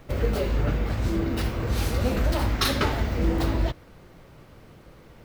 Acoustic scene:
residential area